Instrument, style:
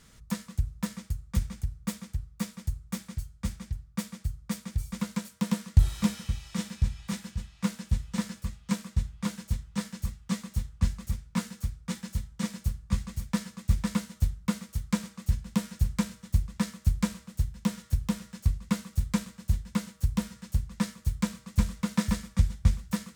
drum kit, country